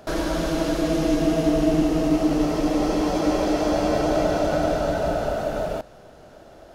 STECZYCKI Ronan 2016 2017 scream
I took a really short extract of someone laughing, add a paulstretch effect to it and lower the high-pitched part of it. I’ve added a reverberation effect and extended the lenght of it. I’ve added a fade-out effect to make it seems like some far away scream in a cave that’s echoing to finally vanish.
Typologie : V
Morphologie : son seul complexe
Timbre harmonique : terne
Allure : non
Grain : lisse
Dynamique : abrupte mais graduelle
Profil mélodique : glissantes
echo, scream, roar, monster, cave